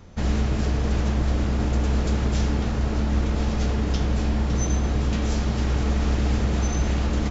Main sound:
fan